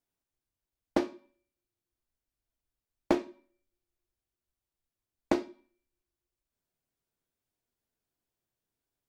repinique-head
A repinique (samba drum), hit on the head with a wooden stick.
Recording hardware: Apogee One, built-in microphone
Recording software: Audacity